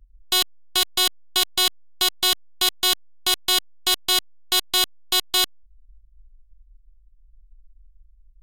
The curve has been draved in Audacity and edited